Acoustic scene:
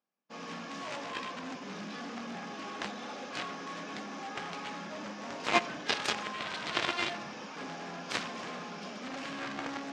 cafe